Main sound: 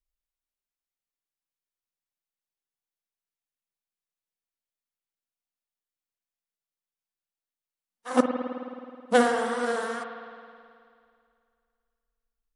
insect buzz